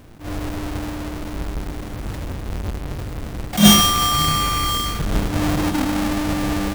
Hissi - Elevator
Painetaan ulkopuolelta hissin nappulaa, hissin tulo, kello, äänisignaali, automaattiovi auki, meno sisään, painetaan kerrosnappulaa, ovi kiinni, kulkua hississä, pysähdys, ovi auki, ulos hissistä, ovi kiinni. Tilataan hissi, hissin ovenkäyntejä kuuluu muista kerroksista. Hissi tulee, kello, automaattiovi auki, kerrosnappula, kulkua, pysähdys, ovi.
Automatic door of an elevator, a lift, sliding open and close, push of a button, riding the elavator
Paikka/Place: Suomi / Finland / Helsinki / Pasila
Aika/Date: 10.11.1983
auki, bell, close, closing, door, elevator, field-recording, finnish-broadcasting-company, hissi, kello, kiinni, lift, nappi, open, opening, ovi, riding, tilaus, yle, yleisradio